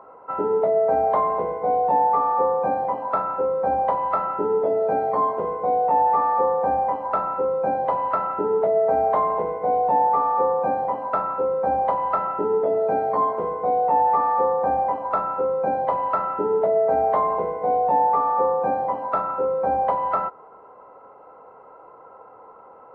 Piano loops 081 octave up long loop 120 bpm
simple, free, samples, bpm, 120bpm, music, Piano, loop, reverb, simplesamples, 120